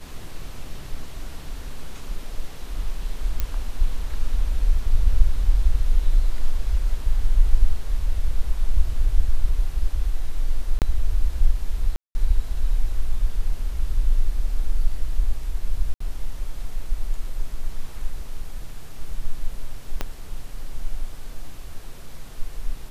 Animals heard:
Winter Wren